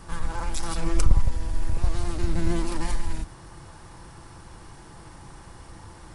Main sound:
insect buzz